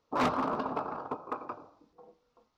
Big bricks falling sound
A sound of big bricks landing from a higher place
boom, booms, bricks, fall, falling